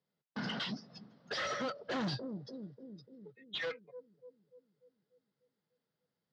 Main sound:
cough